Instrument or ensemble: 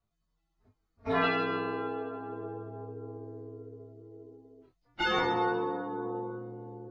electric guitar